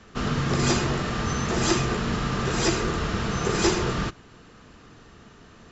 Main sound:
slide rail